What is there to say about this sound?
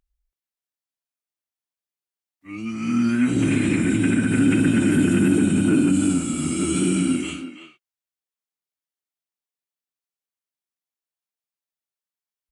Scott Friedman as a zombie, through Symbolic Sound Kyma, from the movie "Dead Season." Syncs at 1.08.40.13.